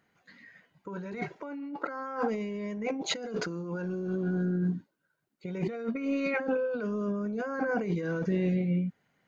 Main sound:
sigh